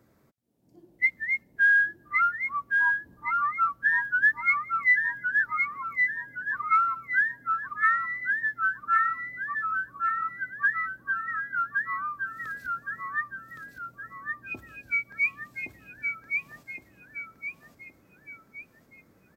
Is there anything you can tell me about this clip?
Anja whistle
My friend whistling
girl, high-pitch, light, whistle